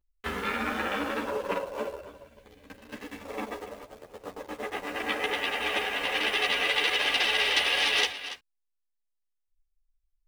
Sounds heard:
coin (dropping), domestic sounds and home sounds